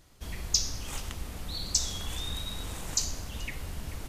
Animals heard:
Blue Jay, Eastern Chipmunk, Eastern Wood pewee